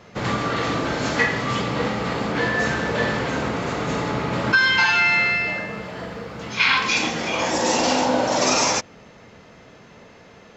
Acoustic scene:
elevator